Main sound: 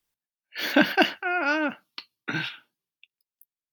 laughter